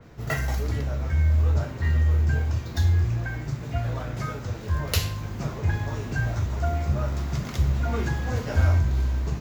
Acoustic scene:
cafe